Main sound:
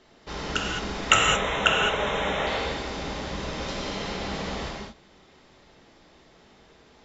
valve